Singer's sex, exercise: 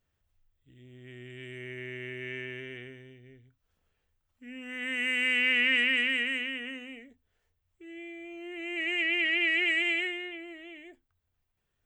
male, long tones